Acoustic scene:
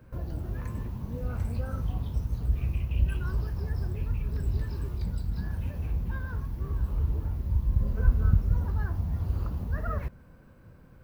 park